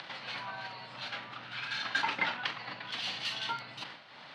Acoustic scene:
restaurant